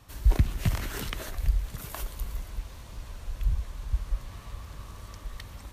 Real sounds of pigs
animal, farm, pig, pigs